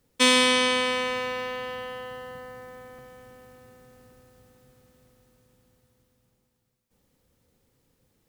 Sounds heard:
acoustic guitar, guitar, plucked string instrument, musical instrument, music